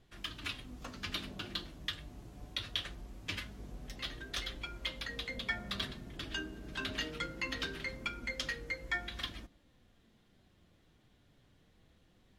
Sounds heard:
keyboard typing, phone ringing